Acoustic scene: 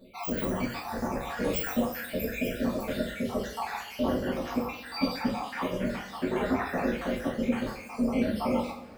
subway station